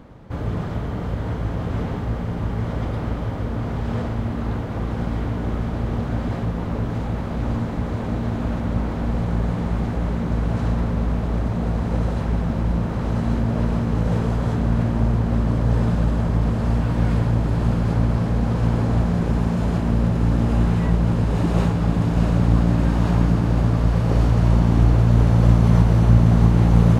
111011 - Venedig - Hafenatmosphaere 1
field recording from the 5th floor of the Hilton Venice hotel in direction of Venice central
boat, field-recording, port, venice